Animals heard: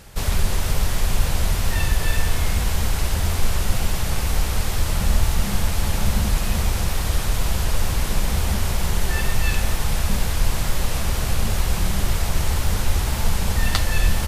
Blue Jay